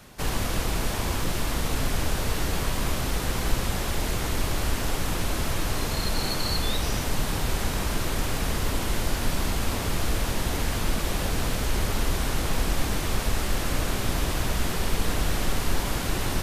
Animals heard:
Black-throated Green Warbler